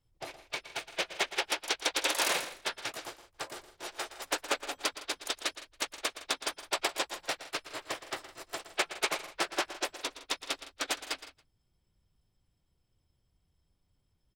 DeLisa Foley clicky robot talk 01
This is the under-current sound of a giant robot when he speaks. Made with a rain-tube by DeLisa M. White.
talking, robot, rain, tube